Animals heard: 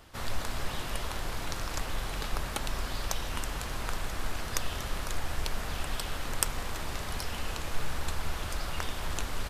Red-eyed Vireo